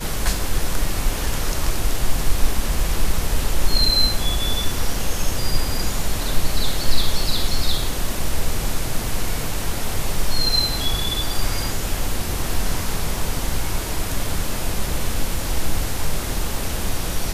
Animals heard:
Black-capped Chickadee, Black-throated Green Warbler, Ovenbird